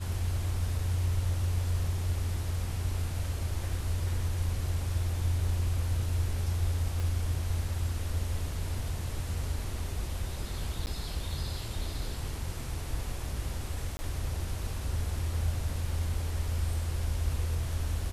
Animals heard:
Common Yellowthroat